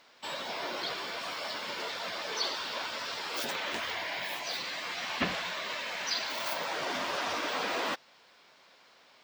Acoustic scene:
park